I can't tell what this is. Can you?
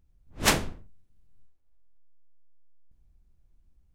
whoosh short high
A simple whoosh effect. Short and high.